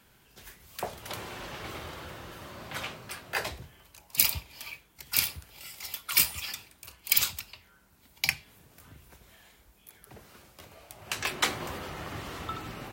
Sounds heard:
footsteps, light switch, phone ringing, wardrobe drawer open close